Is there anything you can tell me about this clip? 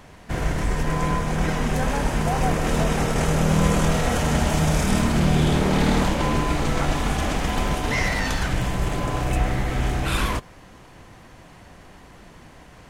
This was recorded near the famous foot-bridge in Luzern in December 2008. The seagulls were being fed and were quite aggressive! I used the M-Audio Mk-II microphone
car-motor, church-bells, city-collage, seagulls, swiss-speaking